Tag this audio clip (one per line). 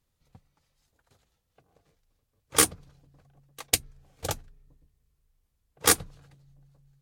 ebrake
handbrake
benz
vroom
dyno
car
dynamometer
engine
e-brake
mercedes
vehicle